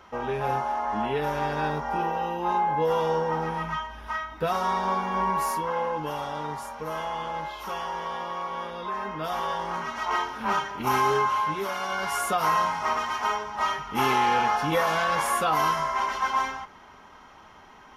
Lithuanian anthem sung by an ethnical Lithuanian born abroad
There is a tradition to sing the National song by every Lithuanian origin person no matter where they are in the world or space! 6 July at 9 pm Vilnius Time. Dainuokim kartu
Lietuvos himnas dainuoja Lietuviškos kilmė asmuo gime užsenije
#TautiškaGiesmė #GyvaTradicija #Liepos6
Eu, Europe, gesme, hymnas, Lietuvos, world